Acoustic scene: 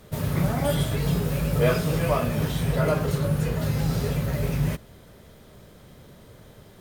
restaurant